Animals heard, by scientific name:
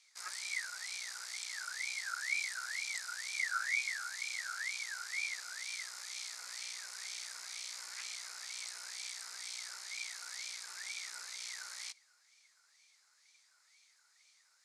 Gampsocleis glabra